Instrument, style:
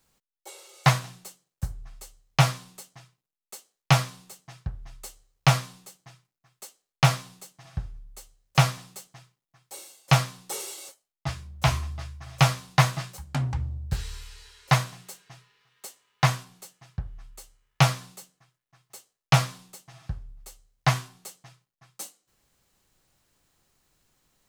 drum kit, country